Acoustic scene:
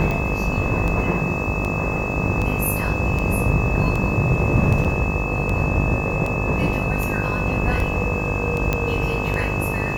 subway